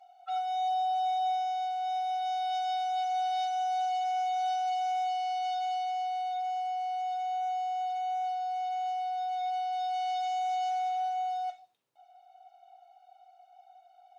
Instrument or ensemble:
baroque soprano recorder